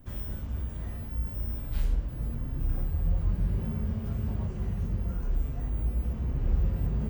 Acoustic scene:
bus